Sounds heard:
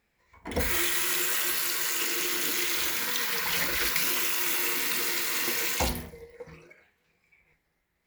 running water